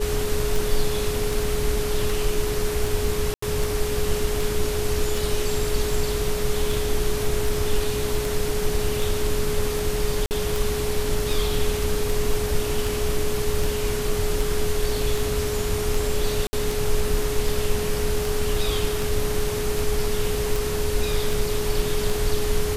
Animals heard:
Blackburnian Warbler, Ovenbird, Red-eyed Vireo, Yellow-bellied Sapsucker